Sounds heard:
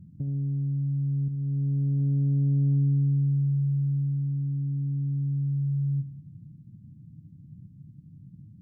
bass guitar, guitar, plucked string instrument, musical instrument, music